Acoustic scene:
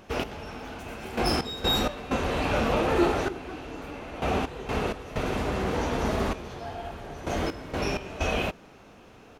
subway station